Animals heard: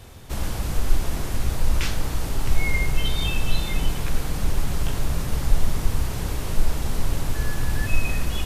Hermit Thrush